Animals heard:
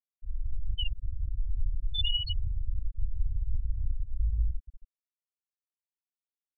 American Crow, Blackburnian Warbler, Red-eyed Vireo, Rose-breasted Grosbeak